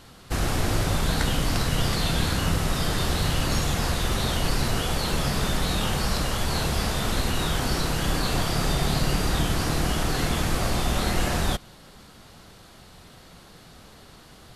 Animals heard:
Rufous-breasted Wren